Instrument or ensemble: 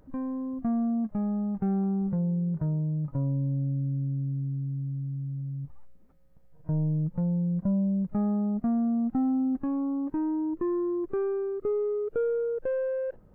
electric guitar